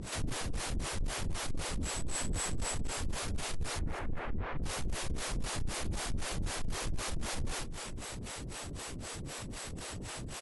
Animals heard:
Golden-crowned Kinglet